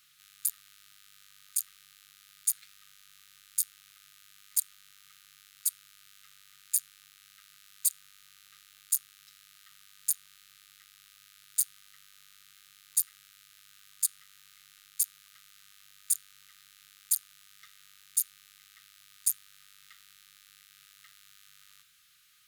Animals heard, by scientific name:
Eupholidoptera garganica